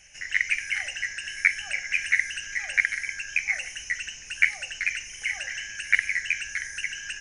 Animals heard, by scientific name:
Leptodactylus podicipinus, Physalaemus cuvieri, Pithecopus azureus